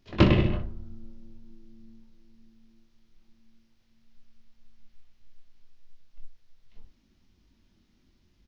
its key keyboard synthesizer spring slowed
keyboard, spring, key, slowed